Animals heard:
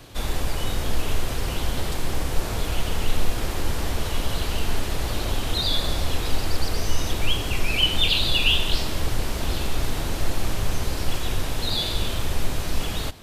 Black-throated Blue Warbler, Blue-headed Vireo, Red-eyed Vireo, Scarlet Tanager